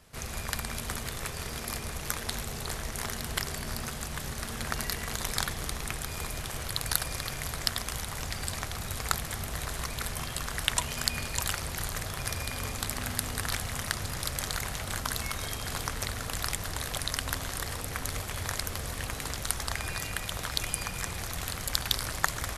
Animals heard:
Blue Jay, Wood Thrush